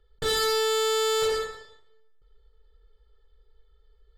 Car Horn
Car honking.
You can use my sounds freely.
2020.
DLGS music
beeping, honk, traffic, siren, street, beep, horns, warning, noise, horn, hooter, cars, alarm, caution, road, brass, car, ambience, field-recording, train